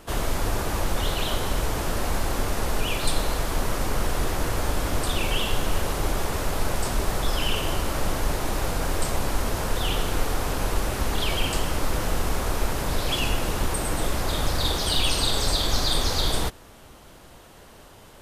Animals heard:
Eastern Chipmunk, Ovenbird, Red-eyed Vireo